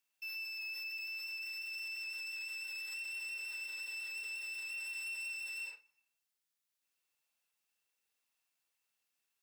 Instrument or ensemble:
violin